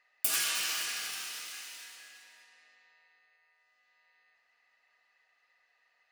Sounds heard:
cymbal, percussion, musical instrument, music